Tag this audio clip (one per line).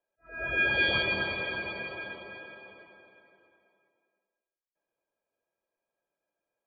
videogames
science-fiction
high-tech
celebrate
gamedeveloping
sci-fi
video-game
games
win
indiedev
futuristic
game
jingle
indiegamedev
achivement
gamedev
complete
gaming
sfx